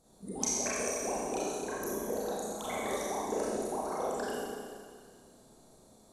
Sounds like boiling chemicals. Recorded by blowing air into water.
loop, boiling, chemistry